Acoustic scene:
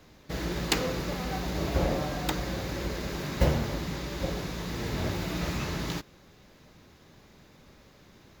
cafe